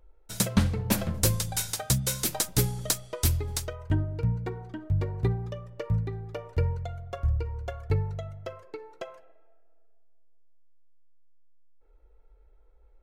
this shit is kinda groovy you should scat over it
sick, beatz, rap, screamo, cry, production, beats, hxc, death-metal, synth-punk, no-shame, beat